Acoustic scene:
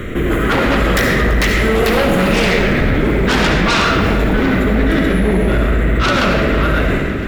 residential area